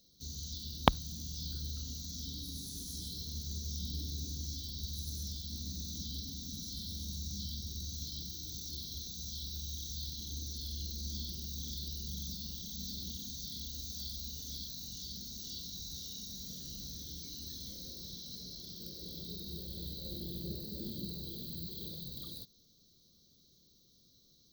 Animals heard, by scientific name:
Neotibicen winnemanna